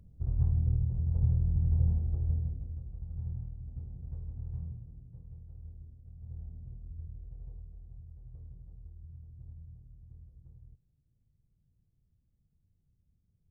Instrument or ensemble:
bass drum